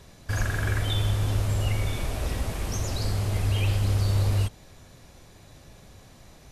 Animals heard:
Gray Catbird, unidentified bird